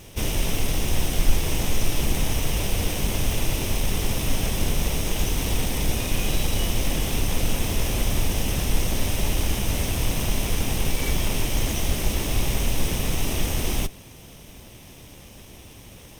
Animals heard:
Black-capped Chickadee, Hermit Thrush